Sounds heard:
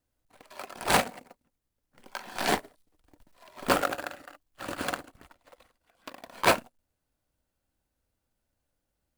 rattle